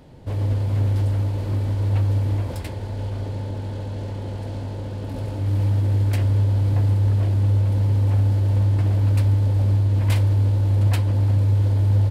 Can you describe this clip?
Zanussi Z930 drier
Zanuzzi Z930 drier, drying clothes. I have another file with more sounds including end sequence and the loud buzzer. Recorded with a Tascam DR-40 in stereo using an XY configuration.
zanussi, drier, tumble